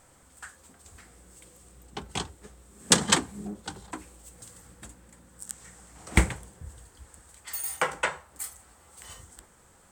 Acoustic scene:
kitchen